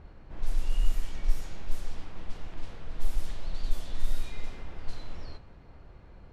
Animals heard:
Black-throated Blue Warbler, Brown Creeper, Eastern Wood pewee, Wood Thrush